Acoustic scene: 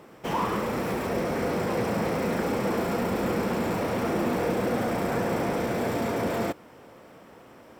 subway